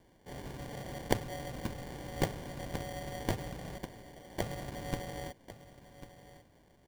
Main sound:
valve